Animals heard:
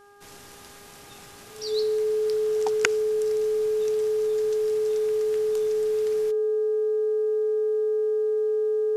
Hawaii Akepa